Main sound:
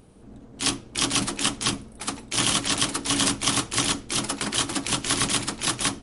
bell